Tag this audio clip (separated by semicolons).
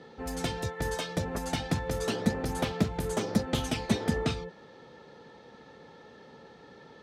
rythms; acid; electro; drumloops; processed; extreme; glitch; experimental; idm; drums; electronica; sliced; hardcore; breakbeat